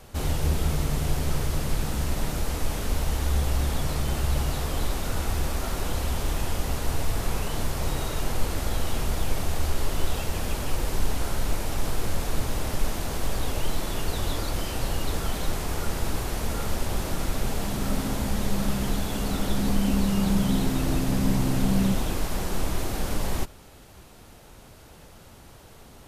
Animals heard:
American Crow, Purple Finch